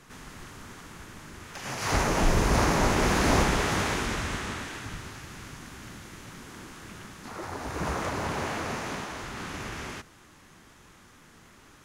Stereo ambient field recording of the sandy shore break at Kua Bay on the Big Island of Hawaii, made using an SASS